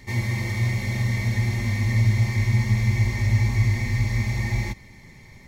Dark evolving drone with sound of machines.